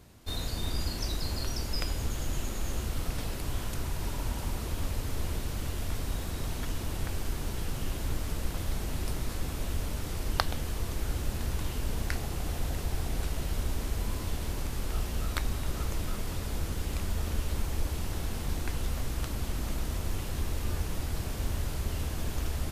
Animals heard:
Winter Wren